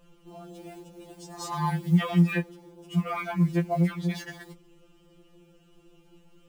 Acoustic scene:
car